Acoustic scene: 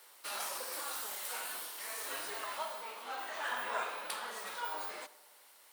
crowded indoor